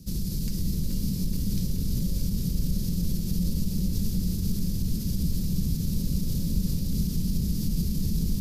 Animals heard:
Hermit Thrush